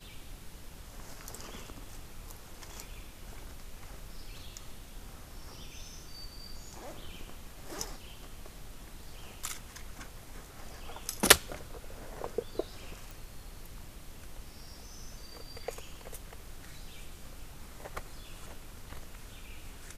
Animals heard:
Black-throated Green Warbler, Red-eyed Vireo